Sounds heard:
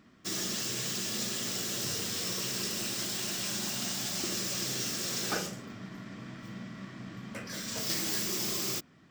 running water